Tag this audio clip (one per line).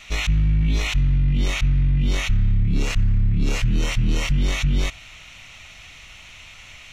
179BPM
Bass
Beat
DnB
Dream
Drum
DrumAndBass
DrumNBass
Drums
dvizion
Fast
Heavy
Lead
Loop
Melodic
Pad
Rythem
Synth
Vocal
Vocals